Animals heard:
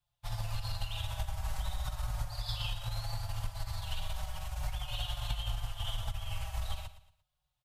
Eastern Wood pewee, Red-eyed Vireo, Scarlet Tanager